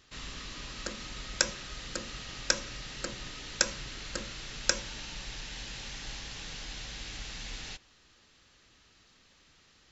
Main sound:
valve